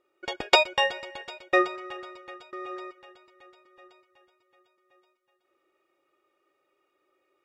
I made these sounds in the freeware midi composing studio nanostudio you should try nanostudio and i used ocenaudio for additional editing also freeware
sound, event, sfx, intros, startup, bootup, desktop, intro, effect, application, clicks, bleep, game, blip, click